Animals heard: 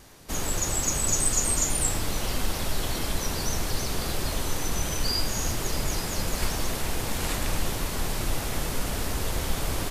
Black-throated Green Warbler, Blackburnian Warbler, Magnolia Warbler, Nashville Warbler, Red-breasted Nuthatch